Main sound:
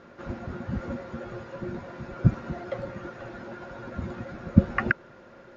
sneeze